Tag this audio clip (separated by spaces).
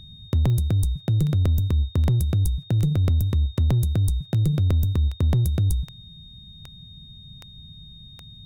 glitch reaktor